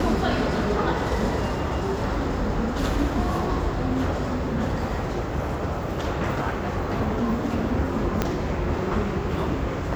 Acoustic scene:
crowded indoor